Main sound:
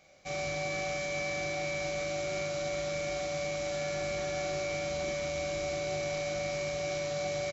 pump